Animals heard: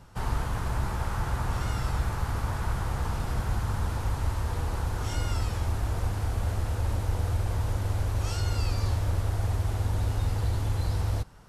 Gray Catbird